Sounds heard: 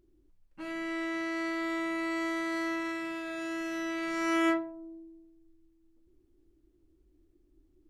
bowed string instrument, musical instrument, music